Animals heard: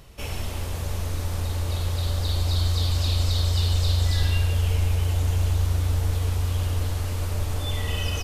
Chestnut-sided Warbler, Ovenbird, Wood Thrush